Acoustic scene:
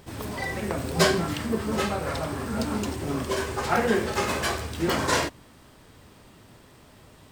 restaurant